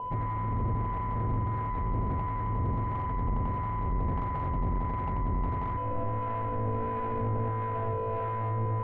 sunvox ambient record